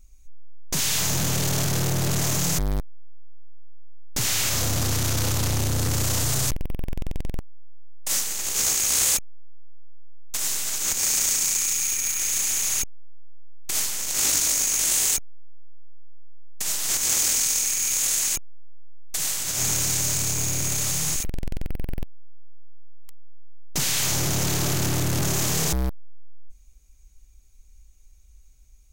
[LOUD!!!] Transmissions
CAUTION! THIS SOUND IS EXTREMELY LOUD !!!
A simulation of some radio interference. has some interesting harmonics and vibrating resonances.
amplified, distortion, drone, effect, Extreme, high, impact, interference, LOUD, noise, pa, powerful, radio, rough, sound, transmission